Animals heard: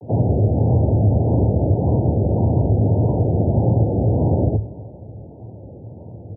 Amazonian Grosbeak, Buff-breasted Wren, Thrush-like Wren